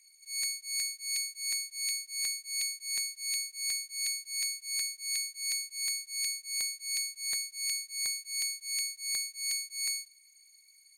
high piched alarm
Very annoying high pitched alarm.
This is a one of the results of my attempt to complete a school assignment.
We were supposed to create an alarm clock or a ring tone with AudioGen synthesizer.
I went with as much annoying sound as I managed to produce.
alarm, annoying, high-pitch, siren, synthesize